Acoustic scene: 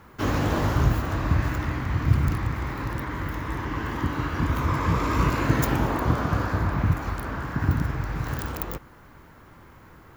street